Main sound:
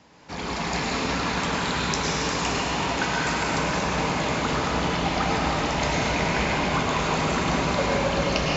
pump